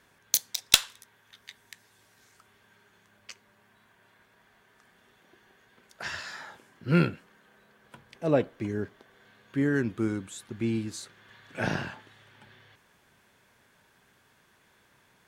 Opening can, drinking, and Male saying "I like Beer"
My buddy opens up a can, takes a drink or two, goes "ah" followed by "mm" and then says, "I like beer. Beer and boobs - the B's...Ah!" There is one other "B" he loves, but we shouldn't mention it here.
opening, refreshed, beer-can, tin, can, drink, bottle, beer, soda, s, drinking, male, coke, human, beverage, ah, mm, man, gulp, boobs, Mmm, B, voice, open, I-like-beer, aluminum-can